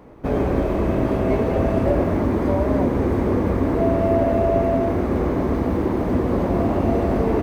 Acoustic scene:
subway